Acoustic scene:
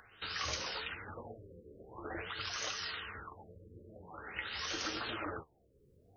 kitchen